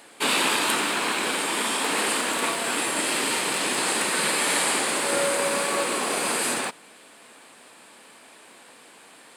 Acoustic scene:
residential area